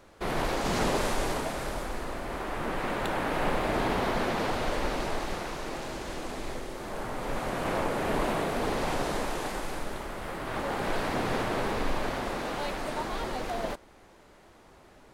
I made a few attempts to simulate a stereo beach scene. On this one I think I did a slight stereo delay that didn't seem to do much.
ambient, beach, field-recording, ocean, summer, surf, waves